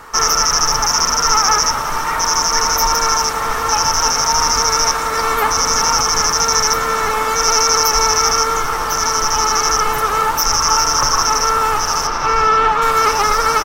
20060628.insects.earlymorning
insect sounds recorded early in the morning in Mediterranean scrub during summer. Includes Sandwasps, cicadas, flies and others. Sennheiser ME66 > Shure FP24 > iRiver H120 (rockbox) / sonidos de inectos por la mañana en el matorral, con chicharras, Bembix, moscas...
field-recording, cicadas, ambiance, insects, scrub, donana, nature, summer